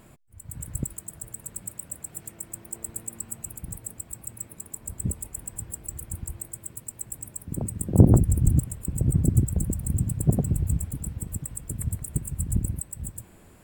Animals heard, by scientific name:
Decticus albifrons